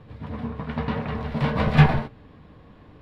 rocks rolling with metal rumble 5
Foley SFX produced by my me and the other members of my foley class for the jungle car chase segment of the fourth Indiana Jones film.
metal, rocks, rumble, rolling